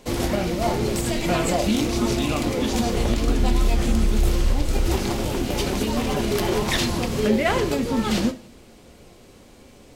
A walk-through on the weekly market of Piégut-Pluviers (F) on Wednesdag 16 May 2012. People talking in French, Dutch, Engliush.